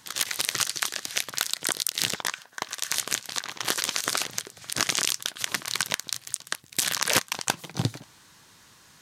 Open plastic packaging
Opening a plastic packaging. Recorded with Shure SM7B
open, packaging, plastic